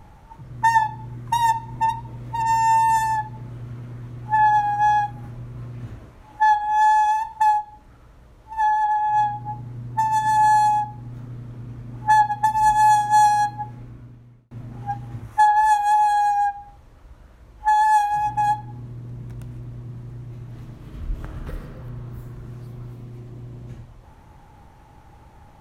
Homemade paper whistle
I literally blew on a regular sheet of paper to produce a whistle sound
home-made, homemade, instrument, whistle